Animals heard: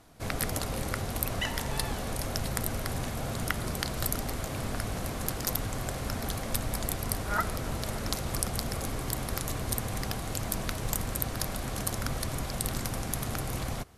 Canada Goose, Wood Duck